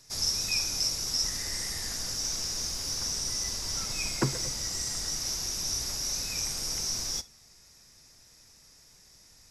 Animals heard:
Amazonian Barred-Woodcreeper, Amazonian Grosbeak, Black-faced Antthrush, Hauxwell's Thrush